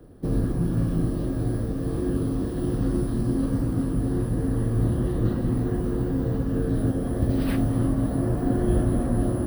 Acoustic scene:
elevator